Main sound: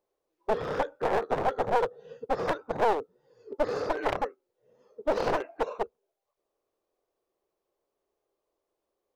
cough